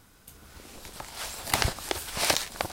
Page from a book being turned
book, paper